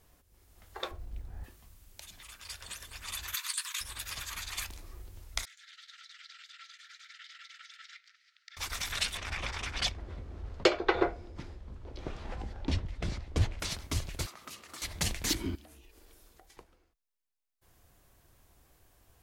Suutari, veitsen teroitus / A shoemaker sharpening a knife with a hone and thong
Suutari teroittaa veistä kovasimella ja nahkahihnalla.
Paikka/Place: Suomi / Finland / Lappeenranta, Hujakkala
Aika/Date: 30.01.1972
Shoemaker, Tehosteet